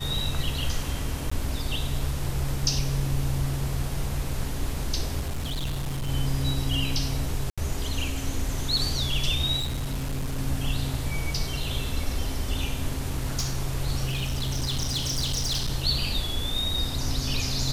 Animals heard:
Black-and-white Warbler, Black-throated Blue Warbler, Chestnut-sided Warbler, Eastern Wood pewee, Hermit Thrush, Ovenbird, Red-eyed Vireo